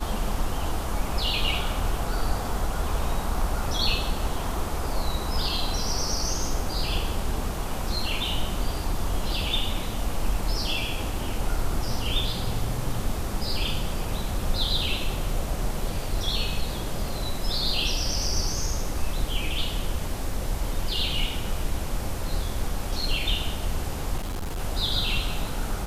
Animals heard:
Black-throated Blue Warbler, Eastern Wood pewee, Red-eyed Vireo